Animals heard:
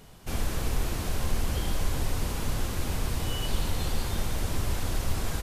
Hermit Thrush, Red-eyed Vireo